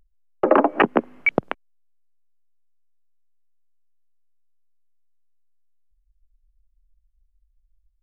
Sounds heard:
telephone, alarm